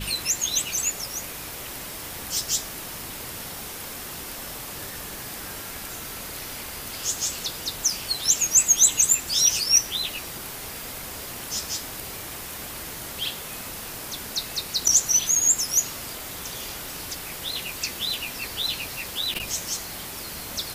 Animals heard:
Red-rumped Swallow, Tawny-flanked Prinia